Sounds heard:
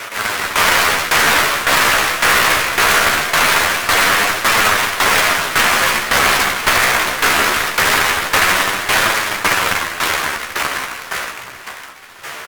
applause, human group actions